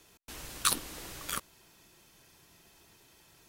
Chrunchy sound effect
A satisfying sound of eating chips
ASMR, Chewing, Chips, Crunchy, Satisfying